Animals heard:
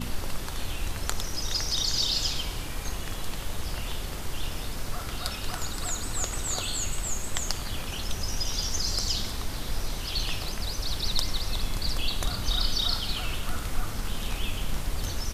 American Crow, Black-and-white Warbler, Chestnut-sided Warbler, Mourning Warbler, Red-eyed Vireo, Yellow-rumped Warbler